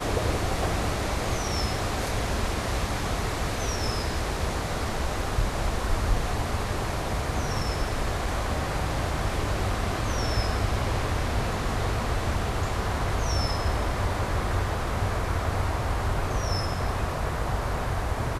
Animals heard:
Red-winged Blackbird